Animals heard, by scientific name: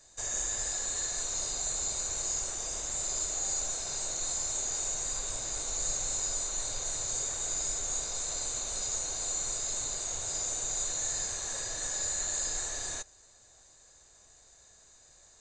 Phyllomedusa distincta